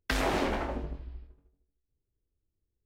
particle projectile cannon internal4
I made this sound by tapping a coca cola bottle with a crappy mono microphone and used various effects to make it sound cool. Probably good for all you game makers out there.
Game, Shoot, Laser, Fire, Gun, Projectile, Shot, Video-Game, Cannon